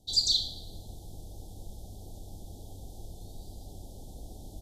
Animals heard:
Hermit Thrush, Ovenbird